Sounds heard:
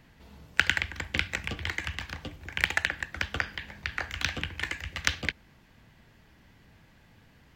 keyboard typing